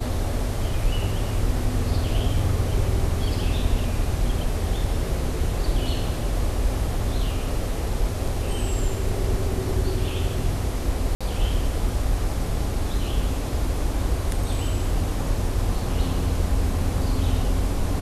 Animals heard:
Red-eyed Vireo, unidentified bird